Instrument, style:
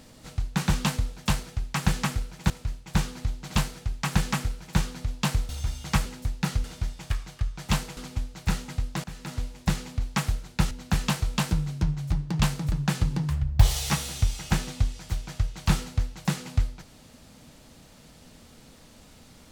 drum kit, rock